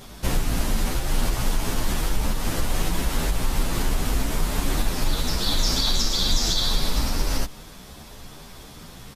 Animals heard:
Black-throated Blue Warbler, Ovenbird